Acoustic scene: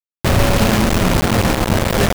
bus